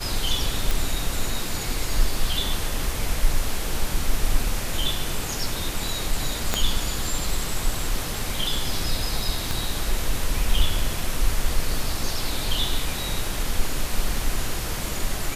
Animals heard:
Mountain Chickadee, Western Tanager, Yellow-rumped Warbler